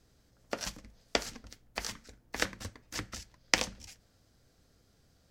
dicing an onion home April2012
I cook almost everyday and I love the crunch of dicing an onion. The recording has a bit of breathing noise and at one point I hit the recorder with my knife, but the bouncing sound it made was actually kind of pretty so I didn't clean it out. Recorded with a ZoomH2 for Dare12.
field-recording, dare-12, onion, repetition, dicing, crunch